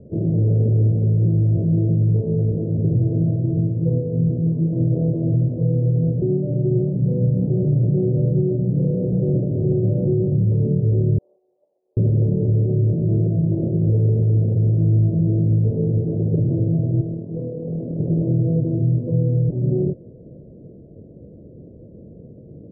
This track was created by Tiz Media as an experiment in creating music that may be used by our students for meditation.
earth, meditation, peaceful